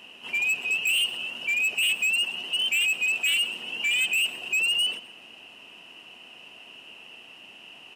A field recording of the mating calls of 'Spring Peepers, a type of chorus frog, just after sunset in a swampy area with running water near the Catskill mountains of New York State.